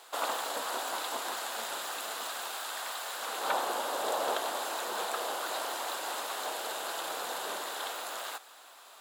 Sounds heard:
thunder, rain, water, thunderstorm